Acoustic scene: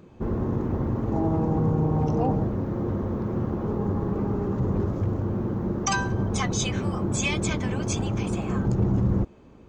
car